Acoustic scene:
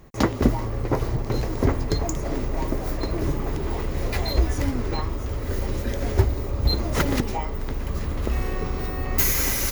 bus